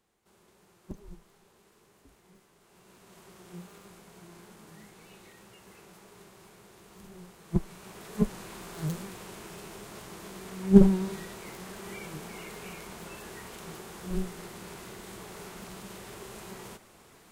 Bee Hive 1
Domestic Bee Hive recorded with 2 Rode NT-5 microphones.
ambience, animals, bee, field-recording, flying, hive, insects, nature, swarm